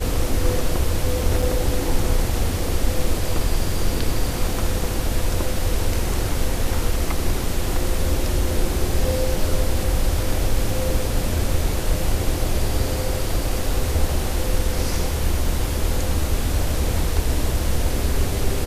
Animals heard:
Dark-eyed Junco